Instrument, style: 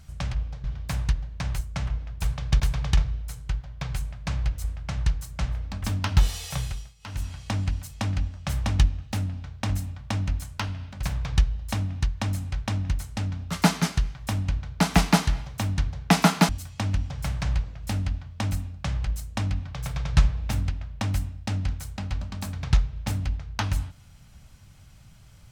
drum kit, jazz